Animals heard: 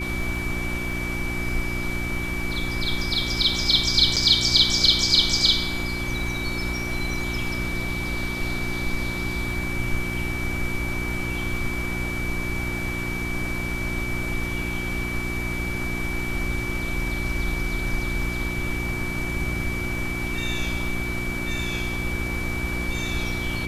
Blue Jay, Ovenbird, Red-eyed Vireo, Winter Wren